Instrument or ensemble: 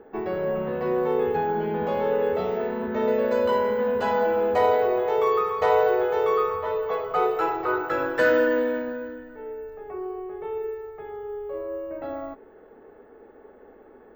solo piano